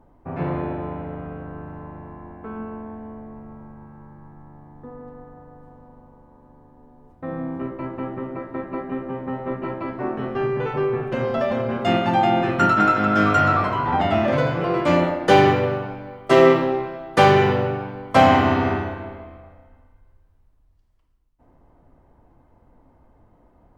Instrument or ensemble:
solo piano